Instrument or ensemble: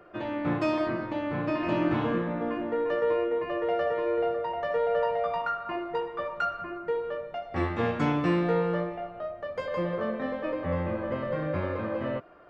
solo piano